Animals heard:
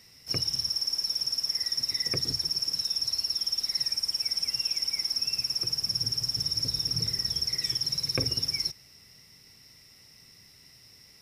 African Bare-eyed Thrush